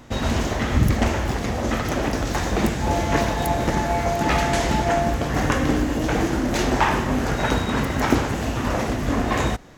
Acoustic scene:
subway station